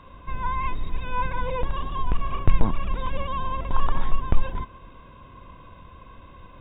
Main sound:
mosquito